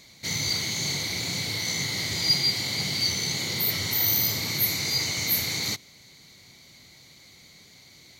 Recorded in Chiangmai. Sound Devices 664, two Sanken CS-3e (cardioid) in ORTF.